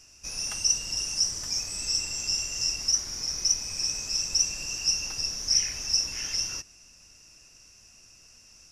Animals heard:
Black-faced Antthrush, Yellow-rumped Cacique